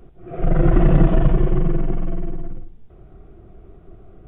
Monster Long Roar 1
A long monster roar.
long, creature, roar, fantasy, monster